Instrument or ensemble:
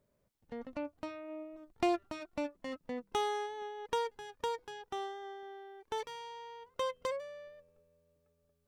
acoustic guitar